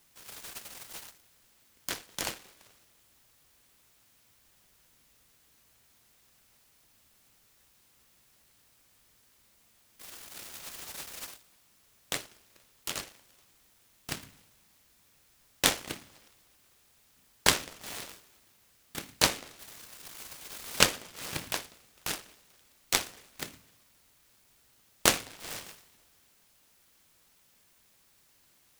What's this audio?
Fireworks directly overhead recorded with laptop and USB microphone.